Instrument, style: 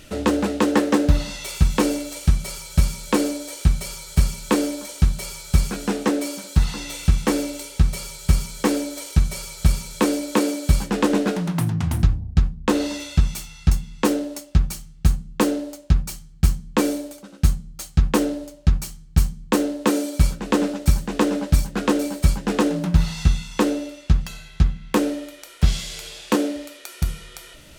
drum kit, rock